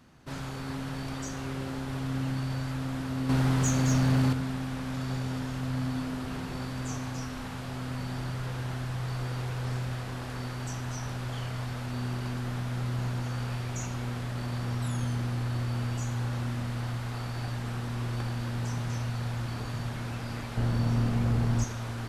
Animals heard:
Rufous-capped Warbler